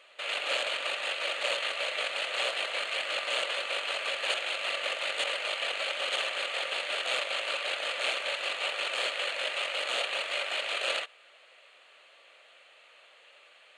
Various Radio Noises [d16]
Various recordings of a real noise of a small radio. FM-noise is at the beginning of the file and AM starts at 1:08 till the end. Recorded with Zoom H4n Pro.
AM, FM, noise, radio, real, static